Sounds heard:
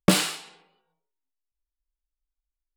snare drum, drum, percussion, musical instrument, music